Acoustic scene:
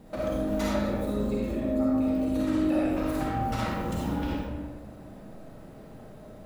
restaurant